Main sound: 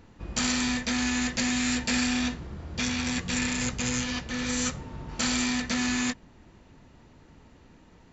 slide rail